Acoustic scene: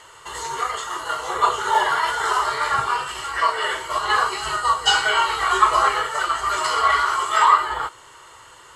crowded indoor